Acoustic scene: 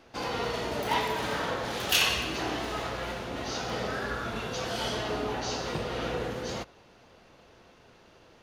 restaurant